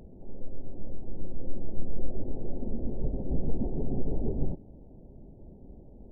Slow Sci-Fi fly by created in Audacity using multiple layers of snoring, pitched down and slowed to .22x playback.
alien, by, fi, fiction, fly, futuristic, sci, science, science-fiction, sci-fi, scifi, slow, space